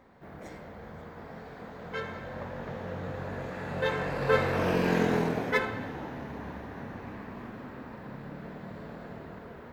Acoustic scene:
residential area